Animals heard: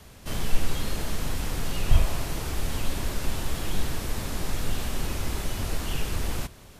Red-eyed Vireo